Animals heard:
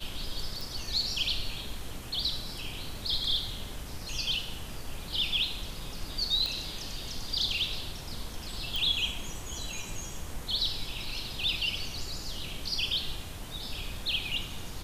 Black-and-white Warbler, Chestnut-sided Warbler, Ovenbird, Red-eyed Vireo